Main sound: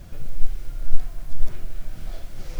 mosquito